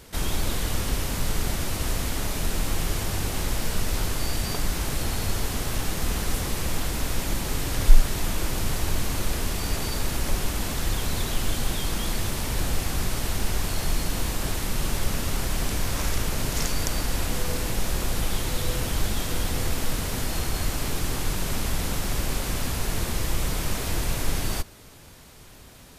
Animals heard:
Black-throated Green Warbler, Mourning Dove, Purple Finch